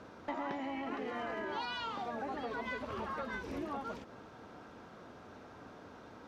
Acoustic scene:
park